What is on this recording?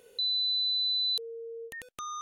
glitch bleeps
some nice sounds created with raw data importing in audacity
experimental, noise, weird, audacity, glitch, electronic, freaky, raw-data, strange